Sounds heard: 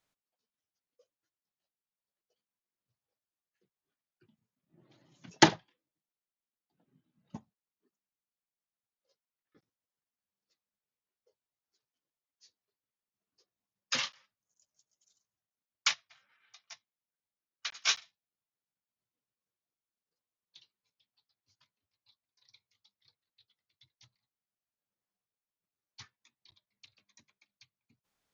keyboard typing, wardrobe drawer open close